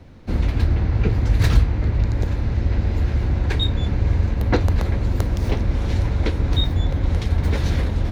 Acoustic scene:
bus